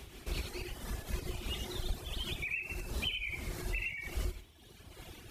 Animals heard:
American Robin, Red-eyed Vireo, Wood Thrush